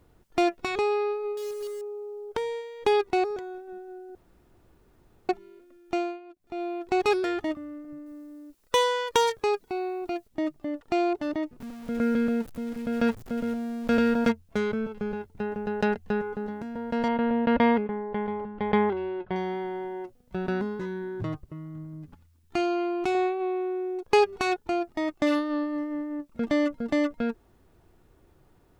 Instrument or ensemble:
acoustic guitar